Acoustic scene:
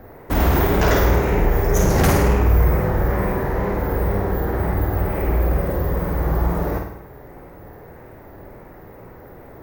elevator